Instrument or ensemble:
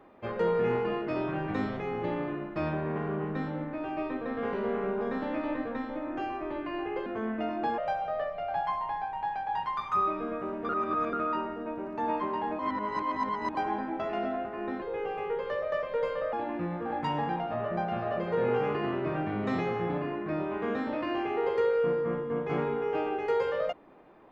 solo piano